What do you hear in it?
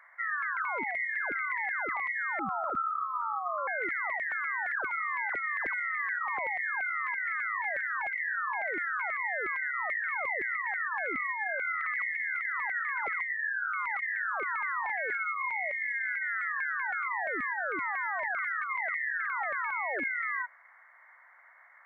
testing new generator. this one seems to imitate geomagmetic whistlers.